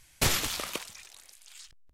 An exceptionally wet and fleshy explosion. Ideal for a video game/action film in which a powerful attack brutally reduces an enemy/enemies to a bloody, messy pulp. Works well alongside the sound of an explosion, melee hit, sniper rifle hit, heavy falling object hit, etc. Could work with horror media as well.
Made using a lot of sound from a bunch of different sources. Produced with Ableton Live 9.